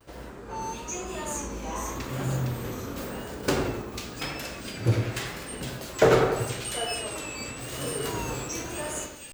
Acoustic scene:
cafe